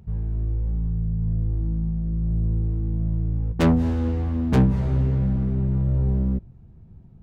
ALEXA PROGRESSIVE BASS
synthesizer with filter and reverb, progressive line.
Electric-Dance-Music, loop, Deadmau5, Synth, Bass, techno, Progressive